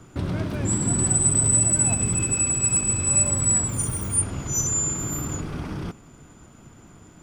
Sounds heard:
screech